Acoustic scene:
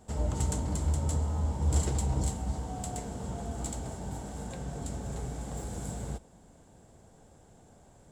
subway